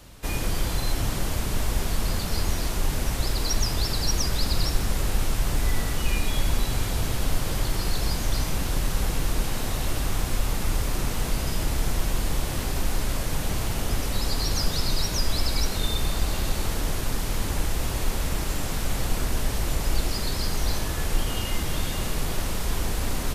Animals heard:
Common Yellowthroat, Golden-crowned Kinglet, Hermit Thrush, Magnolia Warbler